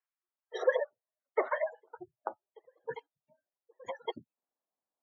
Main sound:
cough